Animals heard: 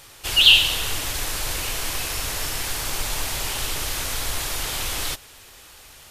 Scarlet Tanager